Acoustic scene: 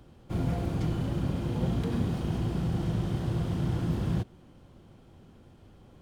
subway